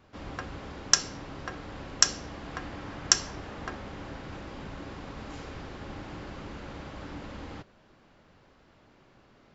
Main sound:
valve